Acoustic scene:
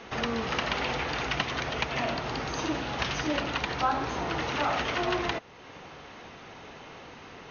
crowded indoor